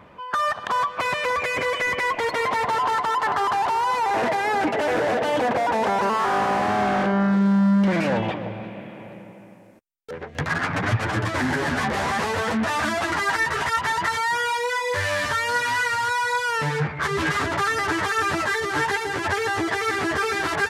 Lead Guitar Key of E
Blues, Classic, Traxis, House, Grunge, Beats, Synth, Bass, Free, Dub, Techno, Keyboards, BPM, Jam, Rock, Loops, Dubstep, Country, Backing, EDM, Music, Guitar, Rap